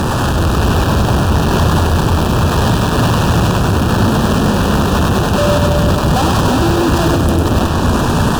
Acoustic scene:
car